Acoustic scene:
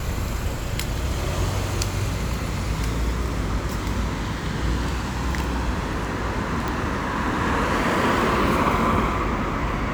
residential area